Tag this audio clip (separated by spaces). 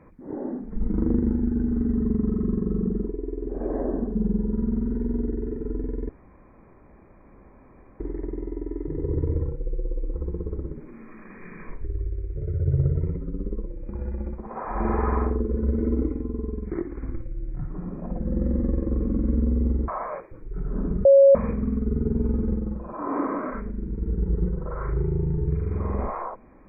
disease horror sound vocal zombie